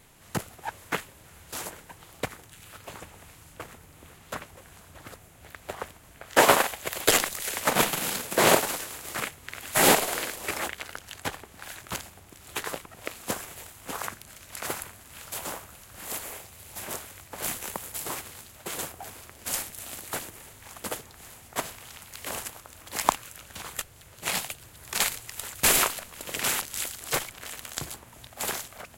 Askeleet metsässä, talvi / Footsteps, walking in the forest in the winter, ice and snow, underbrush, a close sound
Mies kävelee lumisessa ja jäisessä maastossa, metsä, varvikkoa, sammalta, risuja ja heiniä. Pysähdys. Lähiääni.
Paikka/Place: Suomi / Finland / Vihti, Hiidenvesi
Aika/Date: 25.11.1987